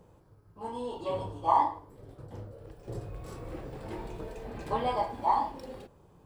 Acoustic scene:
elevator